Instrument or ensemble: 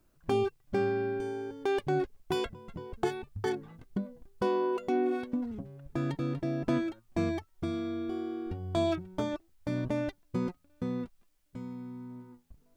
acoustic guitar